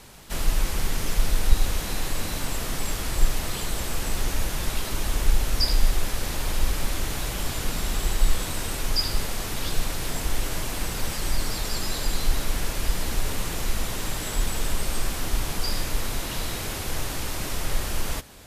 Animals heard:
Dusky Flycatcher, Golden-crowned Kinglet, Mountain Chickadee, Yellow-rumped Warbler